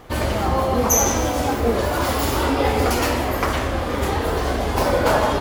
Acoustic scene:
restaurant